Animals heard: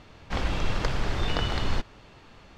Wood Thrush